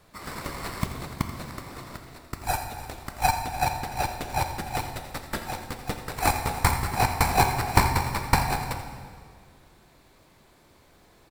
last seq
A remix of the flowerLoop:
A lot of flanger and phaser.Then I send the sound to a heavy distortion and a long delay.
atmospheric, effects, dark, fx, texture